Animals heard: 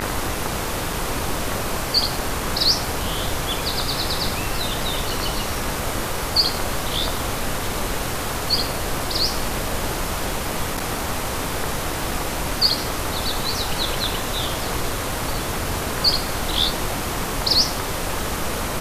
Dusky Flycatcher, Fox Sparrow